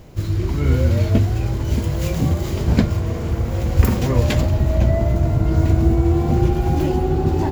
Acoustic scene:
bus